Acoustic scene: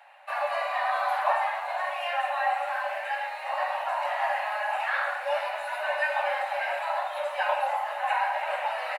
cafe